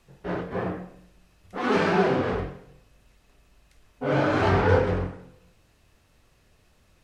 bathtub squeaks
A selection of noises made by rubbing a wet enamel bathtub.
Recorded using a cheap mono back-electret mic and an old Sony Minidisc recorder.
Recorded hastily but I hope of use to someone.
bath, rub, squeak, bathtub